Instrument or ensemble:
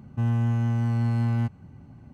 contrabass